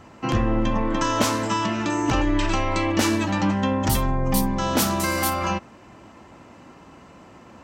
Happy Mellow 1 Loop
All the music on these tracks was written by me. All instruments were played by me as well. All you have to to is loop them and you'll have a great base rhythm for your projects or to just jam with. That's why I create these types of loops; they help me create full finished compositions. If you would like to check out my original music it is available here:
The-Road-to-Oblivion-2
Audio, Beats, Blues, Classical, Clips, Country, Dub, Dubstep, EDM, Electro, Guitar, House, Jam, Keyboards, Music, Original, Rap, Rock, Synth, Techno, Traxis